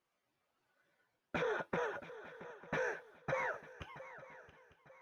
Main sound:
cough